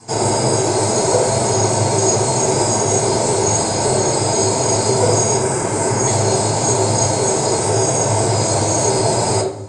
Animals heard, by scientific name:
Boana faber